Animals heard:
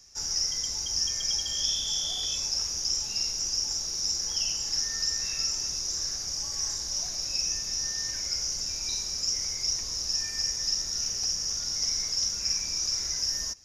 Collared Trogon, Gray Antbird, Hauxwell's Thrush, Purple-throated Fruitcrow, Ringed Antpipit, Screaming Piha